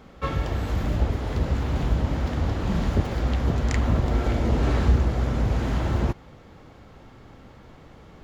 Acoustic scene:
street